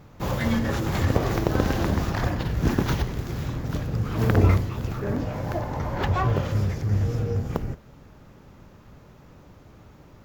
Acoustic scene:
elevator